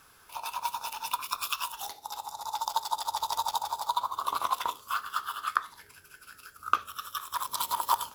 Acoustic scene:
restroom